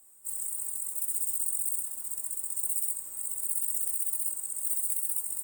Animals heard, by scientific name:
Tettigonia viridissima